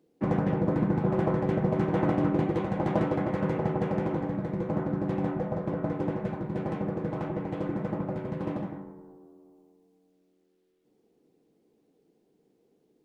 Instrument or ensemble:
timpani